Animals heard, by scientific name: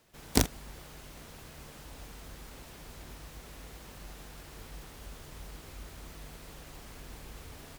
Chorthippus biguttulus